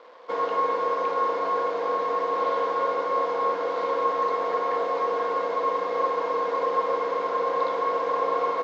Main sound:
pump